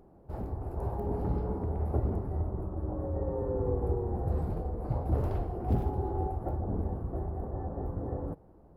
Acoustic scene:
bus